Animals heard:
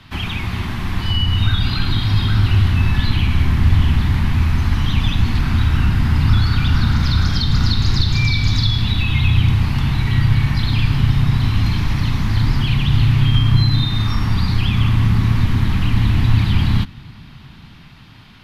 American Crow, Eastern Wood pewee, Hermit Thrush, Ovenbird, Red-eyed Vireo, Wood Thrush